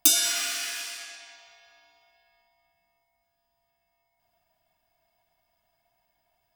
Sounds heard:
hi-hat, cymbal, percussion, musical instrument, music